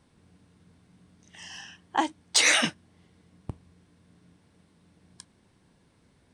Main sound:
sneeze